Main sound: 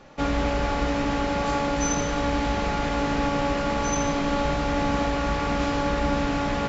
fan